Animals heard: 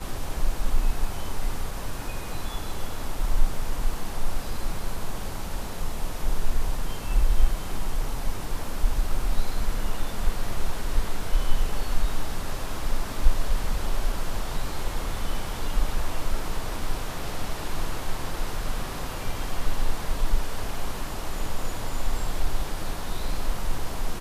Golden-crowned Kinglet, Hermit Thrush